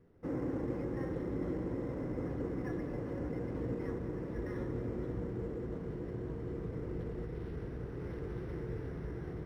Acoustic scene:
subway